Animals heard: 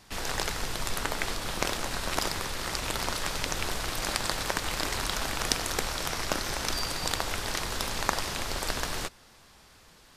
Black-throated Green Warbler